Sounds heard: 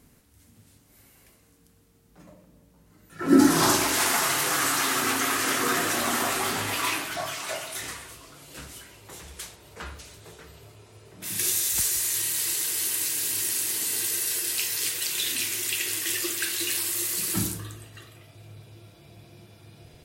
footsteps, running water, toilet flushing